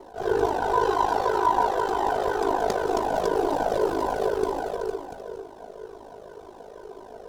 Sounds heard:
crowd, human group actions